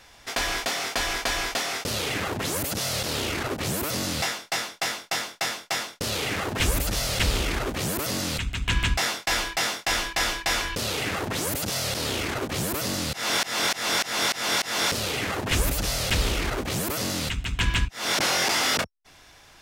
Guitar synth vst from Slayer 2 VST, using a amp modeller VST (crunch ohm i believe), and coldfire distortion VST, used dblue's Glitch VST, FL7XXL used as a VST host. made this for a pile of samples i've given out for projects and nothing has come out of them, so i'm giving it out to everyone and anyone now. 100 BPM. supposed to be the beginning of the loop sequences i made. rendered it all as one loop in case I forgot any samples as one-shots